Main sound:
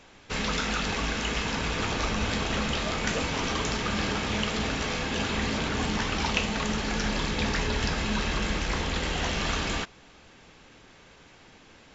pump